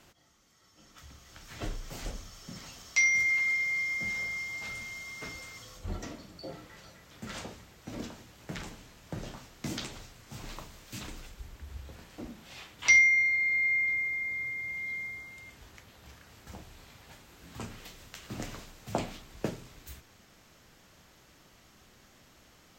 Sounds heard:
footsteps, phone ringing, running water